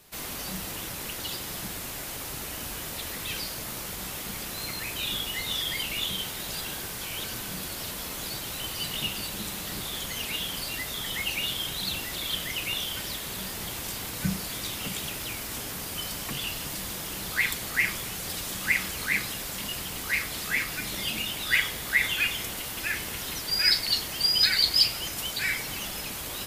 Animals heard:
Little Bee-eater, Slate-colored Boubou, White-bellied Go-away-bird, White-browed Robin-Chat